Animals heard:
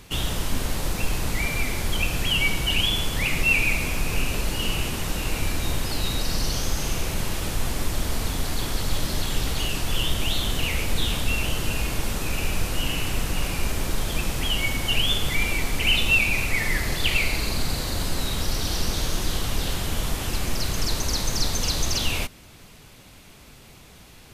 American Robin, Black-throated Blue Warbler, Ovenbird, Pine Warbler, Rose-breasted Grosbeak, Scarlet Tanager